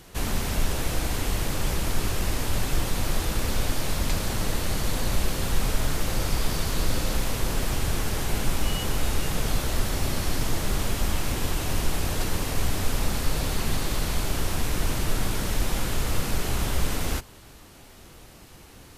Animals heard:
Chestnut-sided Warbler, Hermit Thrush, Pine Warbler